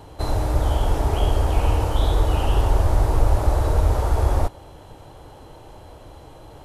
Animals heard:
Eastern Wood-Pewee, Scarlet Tanager